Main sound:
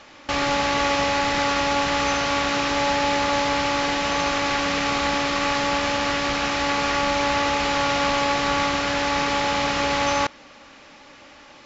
fan